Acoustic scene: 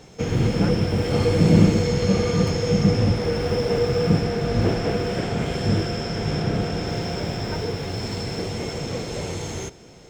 subway